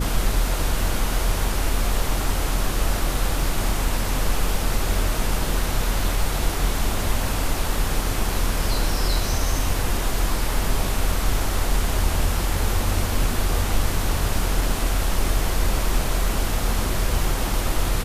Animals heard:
Black-throated Blue Warbler